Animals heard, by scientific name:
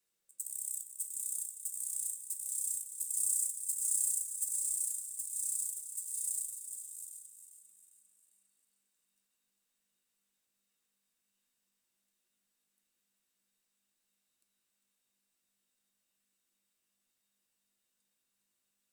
Chorthippus mollis